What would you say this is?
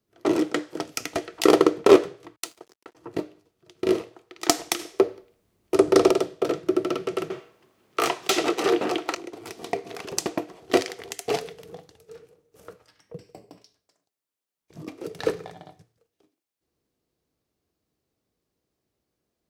Here I'm cutting up a soda bottle with a serrated knife
bottle, soda, knife